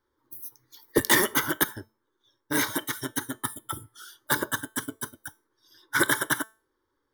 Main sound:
cough